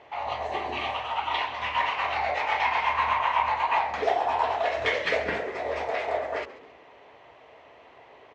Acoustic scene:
restroom